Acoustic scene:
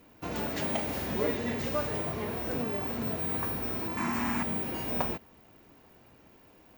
cafe